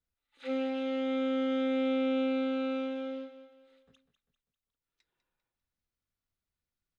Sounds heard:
wind instrument and woodwind instrument, musical instrument, music